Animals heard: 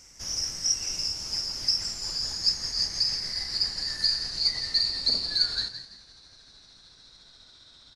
Buff-breasted Wren, Hauxwell's Thrush, Plumbeous Antbird